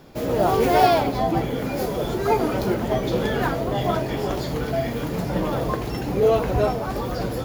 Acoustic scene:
crowded indoor